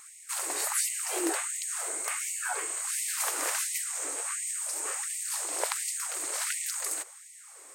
Atmo Jungle Hunting 13h00m 11.07.201148k
Recorded in 2011 on the documentary "Arutam" project. With a Rode Stereo XY mic thru a Boom. This one was recorded on a hunting with the indians